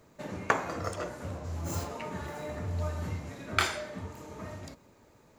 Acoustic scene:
restaurant